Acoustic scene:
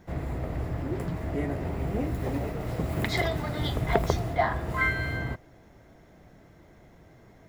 subway